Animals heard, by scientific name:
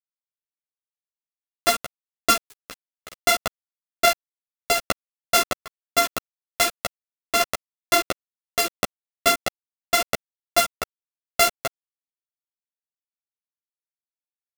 Isophya pyrenaea